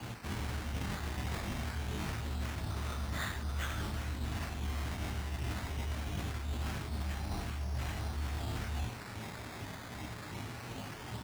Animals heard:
Ovenbird, Red-eyed Vireo